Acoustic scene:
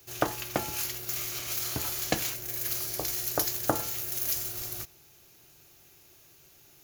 kitchen